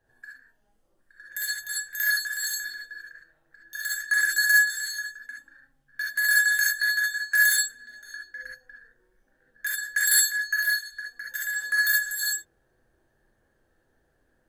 Cow Goat Bell Vaca Carneiro Sino Polaco Bells